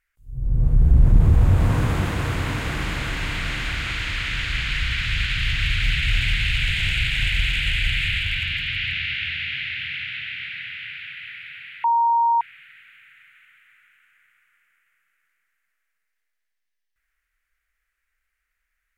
SCI-FI ROCKET LAUNCH 01
An electronic simulation of a rocket or spaceship launch.
noise, launch, spaceship, rocket, sci-fi